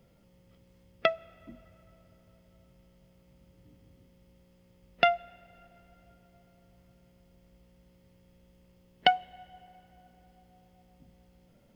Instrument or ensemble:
electric guitar